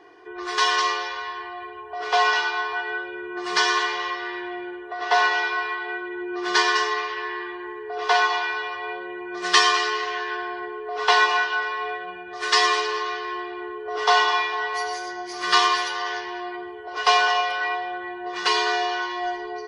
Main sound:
bell